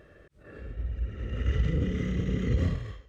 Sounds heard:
animal